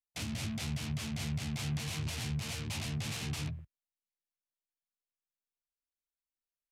DIST GUIT 150BPM 10
Metal guitar loops none of them have been trimmed. they are all 440 A with the low E dropped to D all at 150BPM
DUST-BOWL-METAL-SHOW, REVEREND-BJ-MCBRIDE, 2-IN-THE-CHEST